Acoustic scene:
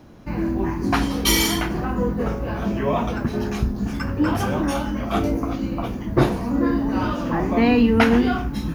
cafe